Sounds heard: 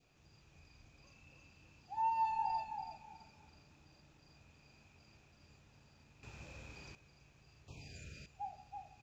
bird, wild animals, animal